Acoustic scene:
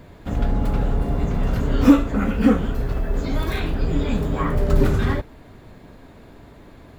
bus